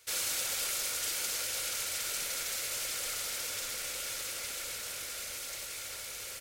Water evaporating once dropped onto a hot pan - take 8.
evaporate, water, steam, hiss, kitchen, ice, vapour